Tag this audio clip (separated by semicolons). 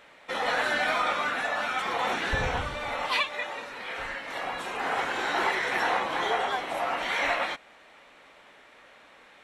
crowd; festival; jeanne; malta; performance; poland; poznan; simone; street; theatre